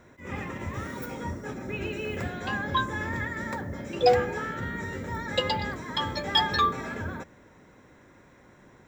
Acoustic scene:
car